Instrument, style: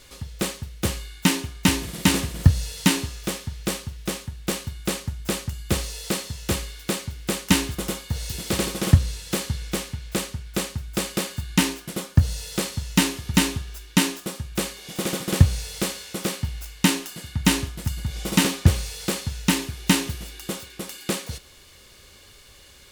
drum kit, soul